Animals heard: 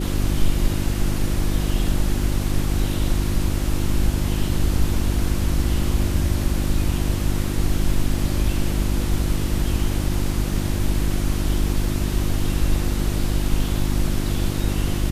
Blue-headed Vireo